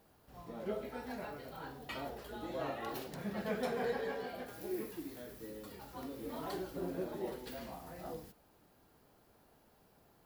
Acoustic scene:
crowded indoor